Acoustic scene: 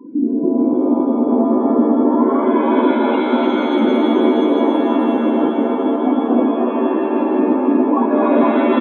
park